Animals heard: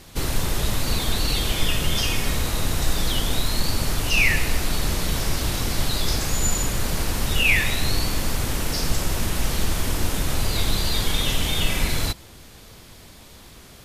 Black-capped Chickadee, Black-throated Blue Warbler, Eastern Wood pewee, Ovenbird, Veery